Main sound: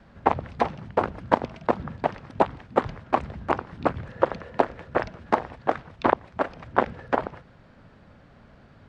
footsteps